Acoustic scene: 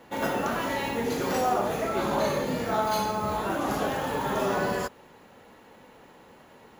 cafe